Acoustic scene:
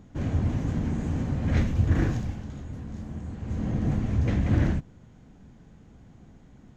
bus